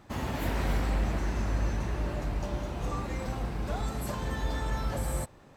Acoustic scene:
street